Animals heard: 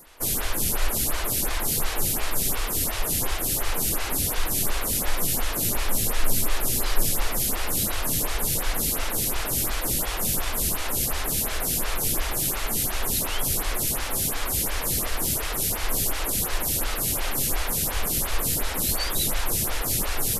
Hawaii Amakihi